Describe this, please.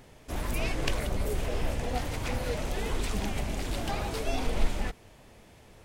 Barton Springs Long
LONG GENERAL AMBIANCE RECORDING. Recordings made at Barton Springs,a large naturally occurring swimming hole in Austin Texas. Stereo recording made with 2 omni lav mics (radio Shack) into a minidisc. transfered via tascam dm24 to computer for editing.
pool, city, field-recording, human, atmosphere, swimming, water, ambience